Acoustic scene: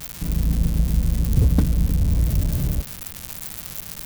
car